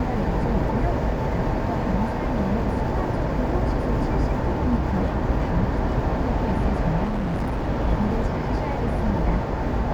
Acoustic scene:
car